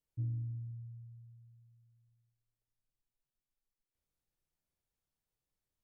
Shaman Hand Frame Drum 04
Shaman Hand Frame Drum
Studio Recording
Rode NT1000
AKG C1000s
Clock Audio C 009E-RF Boundary Microphone
Reaper DAW
percussion, shaman, drum, hand, frame, shamanic, percs, percussive, bodhran, drums, sticks